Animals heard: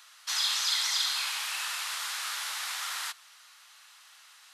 Ovenbird